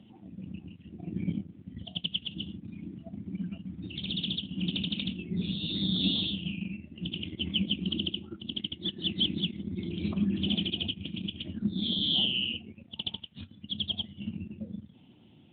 field recording of the birds in the garden during the early evening sunset. the birds chirping is accompanied by a distant hum of a remote plane which just happened around at that same time. Brno countryside, South Moravia, Czech Republic, Central Europe.
Recorded by Huawei Prime phone, which unfortunately makes some noise filtering itself.
Record date 02.06.2019